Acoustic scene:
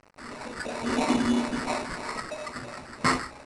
restroom